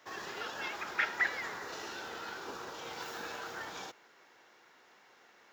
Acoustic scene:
residential area